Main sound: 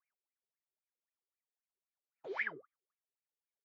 sneeze